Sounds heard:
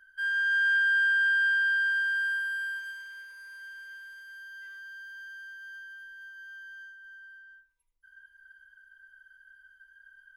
wind instrument and woodwind instrument, musical instrument, music